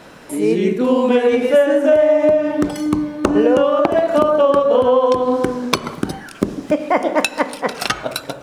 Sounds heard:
laughter, human voice